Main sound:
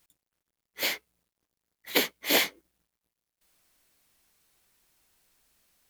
sniff